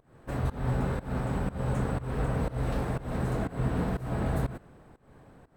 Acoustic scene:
elevator